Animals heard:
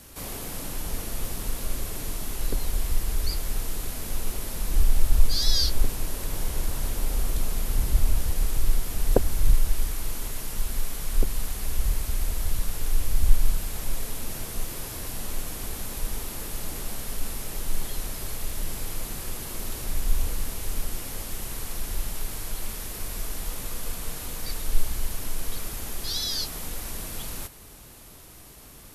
Hawaii Amakihi